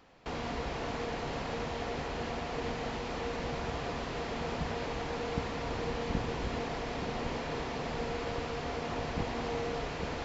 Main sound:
fan